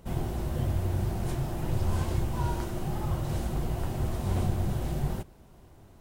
kids outside & noisy neighbors Afternoon 04-15-2016
Recorded with Lifecam HD3000 You can hear kids playing outside my window, the neighbors' stereo in the apartment next door, their air conditioner, their vacuum cleaner after they shut down the stereo, they're tromping around and hitting the walls, a few distant birds, and one toot of a train about to come into town. It's forbidden for them to blow the horn inside city limits.
bass, Atchison, afternoon, outside, home-stereo, neighborhood, window, ambience, neighbors, ambient, soundscape, birds, basketball, field-recording, people, thump, general-noise, kids, floor, screaming, playing, Kansas, traffic, town, children, stereo, bang, toys